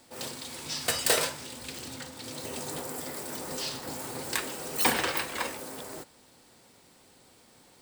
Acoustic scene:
kitchen